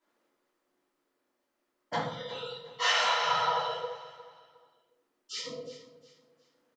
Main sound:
sigh